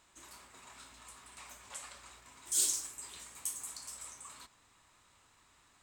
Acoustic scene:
restroom